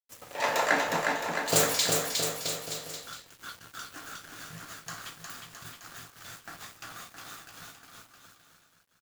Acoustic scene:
restroom